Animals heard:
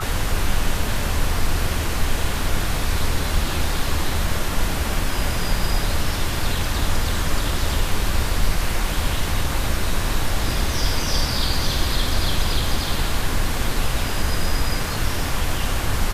Black-throated Green Warbler, Louisiana Waterthrush, Ovenbird